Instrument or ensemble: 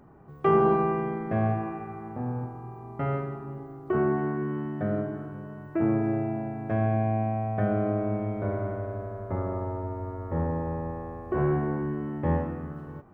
solo piano